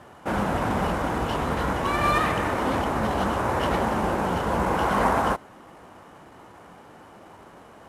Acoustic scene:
residential area